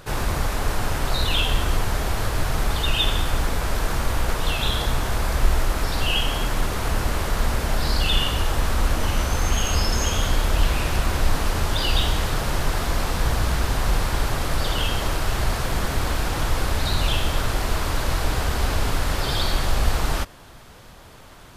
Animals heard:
Black-throated Green Warbler, Red-eyed Vireo, Scarlet Tanager